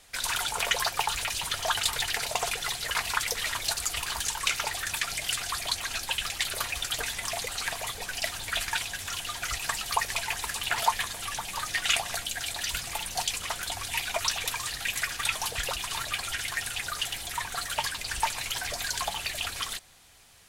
catch-basin grate 231211
23.12.2011: about 2 p.m. sound of meltwater flowing in the catch-basin grate. recorded from the ground level. Karkonoska street in Sobieszow (south-west Poland). recorder: zoom h4n; fade in/out only
water, catch-basin-grate, watercourse, drops, fieldrecording